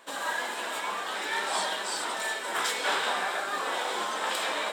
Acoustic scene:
restaurant